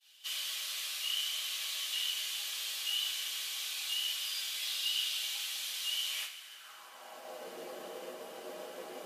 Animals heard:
Red-winged Blackbird